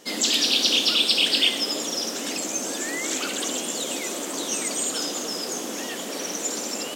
20180322.Clippy.XLR.pair.105
Test recording of forest ambiance with lots of birds singing (Warbler, Serin, Blackbird, Cuckoo, Azure-winged Magpie, among others). Clippy XLR EM172 Microphone Matched Stereo Pair (FEL Communications) into Sound Devices Mixpre-3. Recorded near Hinojos (Huelva Province, S Spain). Noise traffic at 4 km is perceptible
birds, field-recording, forest, gear, nature, south-spain, spring